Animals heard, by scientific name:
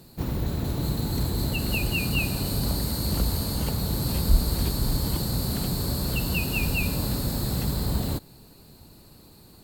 Neocicada hieroglyphica